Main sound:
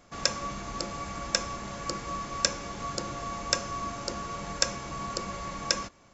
valve